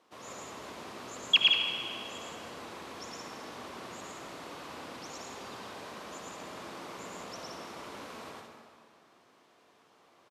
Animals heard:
White-crowned Sparrow, unidentified bird